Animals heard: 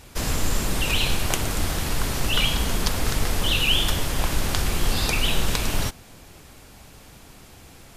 Black-throated Green Warbler, Blackburnian Warbler, Red-eyed Vireo